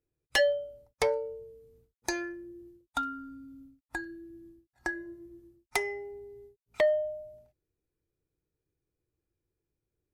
african finger piano
All the notes on an un-tuned finger piano gourd.
detuned, ding, metal